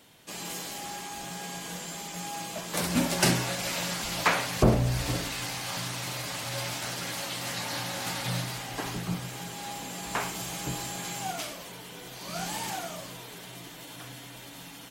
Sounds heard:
door open close, toilet flushing, vacuum cleaner